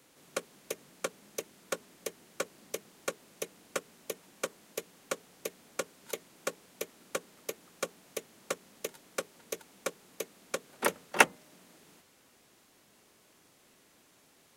20150712 car.hazard.warning.flashers
the clicks you hear after pressing the hazard button. Shure WL183 into Fel preamp, PCM M10 recorder
automobile, car, clicks, door, driving, field-recording, flashers, hazard, truck, underground, vehicle